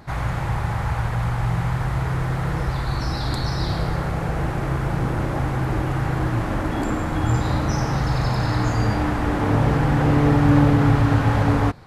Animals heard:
Common Yellowthroat, Song Sparrow